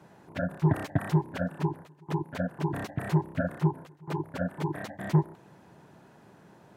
Copyc4t mello01
A simple loop @ 120 bpm created using sounds from this pack by copyc4t.
Cut out small interesting portions of copyc4t's sounds in Audacity. This time I was looking for something less rhythmic and a bit more mellodic. That would also play well with my previous rhythmic/percussion loops.
Used only one small cut from this sample
Loaded it into a Reason sample player. The output of the sample player was fed into a Maelstrom synth so that I could put it through that synth's waveshaper and one of the filters.
Then it was a matter of playing with filter, envelope and waveshaper settings until I found some sounds I liked.
A bit of delay was applied on top of a sequence of notes I played on the midi keyboard.
seamless-loop, dare-26, 120bpm